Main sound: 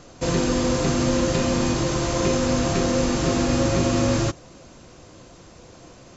slide rail